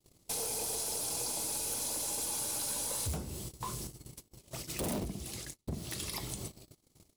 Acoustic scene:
kitchen